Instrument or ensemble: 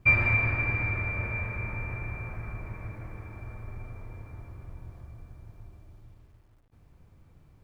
grand piano